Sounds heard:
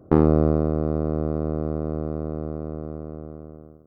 keyboard (musical), musical instrument, music